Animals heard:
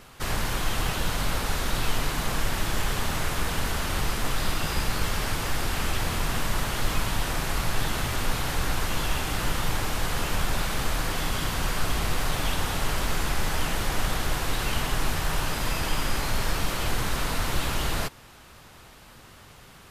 Black-throated Green Warbler, Red-eyed Vireo